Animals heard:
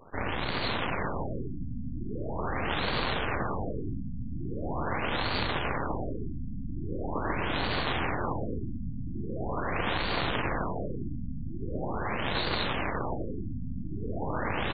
Dusky Flycatcher, MacGillivray's Warbler